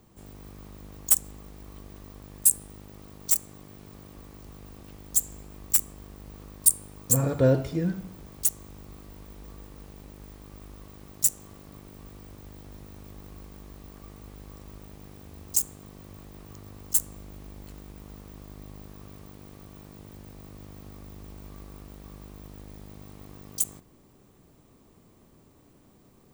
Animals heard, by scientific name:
Eupholidoptera megastyla